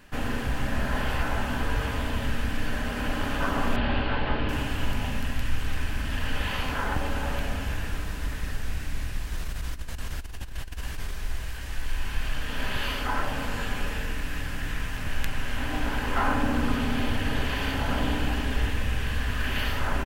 Contact mic recording of the Golden Gate Bridge in San Francisco, CA, USA at southeast suspender cluster #44. Recorded December 18, 2008 using a Sony PCM-D50 recorder with hand-held Fishman V100 piezo pickup and violin bridge.